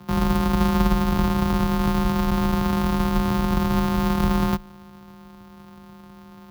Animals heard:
Dusky Flycatcher, Green-tailed Towhee, Mountain Chickadee, Mountain Quail